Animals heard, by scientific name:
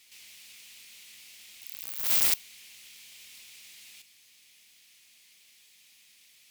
Poecilimon artedentatus